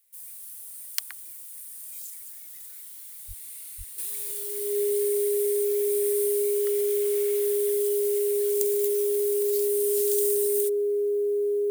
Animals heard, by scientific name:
Rhacocleis germanica